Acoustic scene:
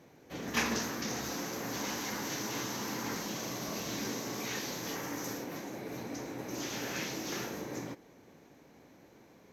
restroom